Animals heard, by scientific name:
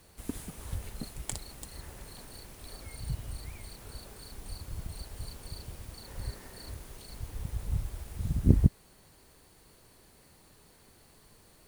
Gryllus campestris